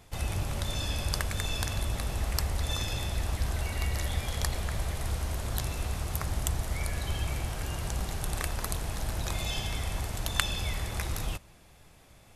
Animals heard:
Blue Jay, Wood Thrush